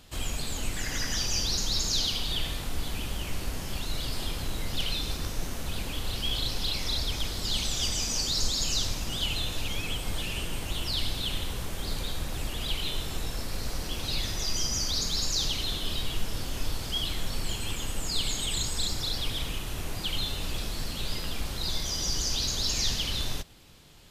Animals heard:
Black-and-white Warbler, Black-throated Blue Warbler, Chestnut-sided Warbler, Mourning Warbler, Ovenbird, Red-eyed Vireo, Scarlet Tanager